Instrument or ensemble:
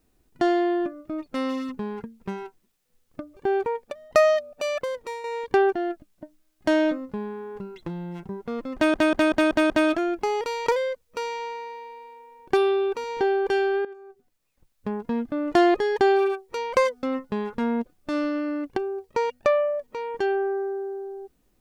acoustic guitar